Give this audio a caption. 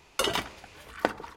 Doing the dishes